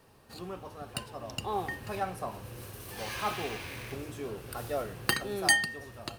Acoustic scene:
restaurant